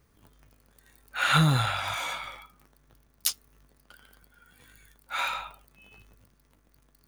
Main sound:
sigh